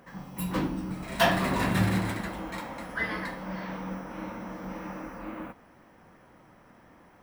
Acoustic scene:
elevator